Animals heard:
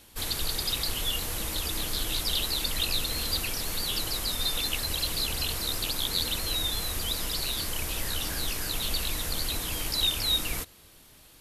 Eurasian Skylark